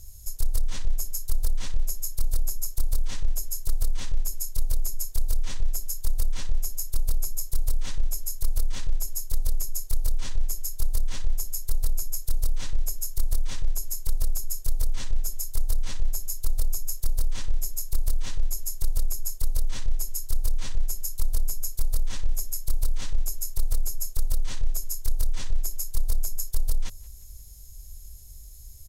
Dru Drumming 3 (original)
Very Clean sounding pattern I created here!
B, Jazz, Pop, R